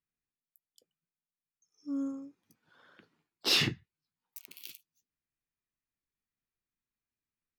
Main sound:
sneeze